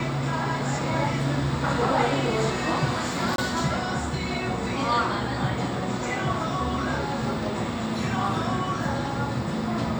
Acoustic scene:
cafe